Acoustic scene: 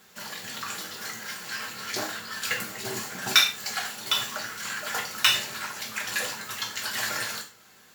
kitchen